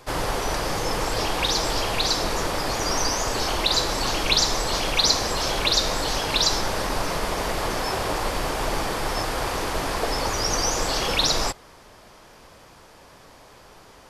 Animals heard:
Cabanis's Wren